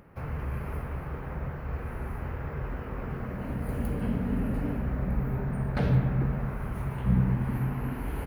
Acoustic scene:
elevator